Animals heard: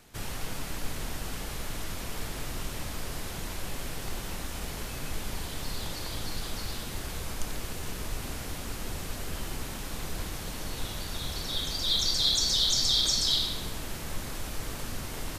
Ovenbird